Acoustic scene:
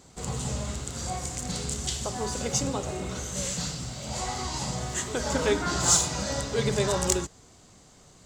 restaurant